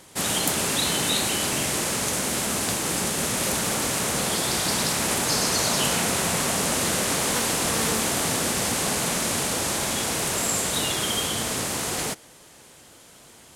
20190626.windy.forest.099
Forest ambiance on a windy day, birds and insects almost covered by noise of branches and leaves. EM172 Matched Stereo Pair (Clippy XLR, by FEL Communications Ltd) into Sound Devices Mixpre-3. Recorded near El Roblón de Estalaya, a very old Oak in N Spain (Palencia province).